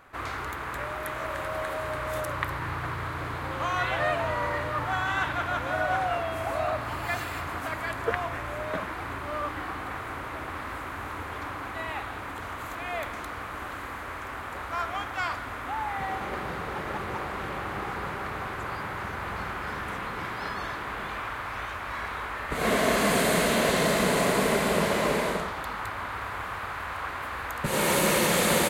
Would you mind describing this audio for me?
This recording was done on the 24.08.2005 in a park in Hanover, where two hot air ballons took off, using the Soundman OKM II and a Sharp IM-DR 420 MD recorder. In the clip one can hear some people cheer, when the two ballons take off.